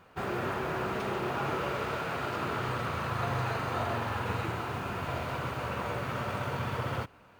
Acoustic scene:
residential area